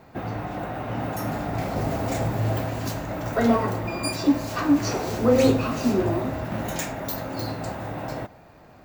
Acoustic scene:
elevator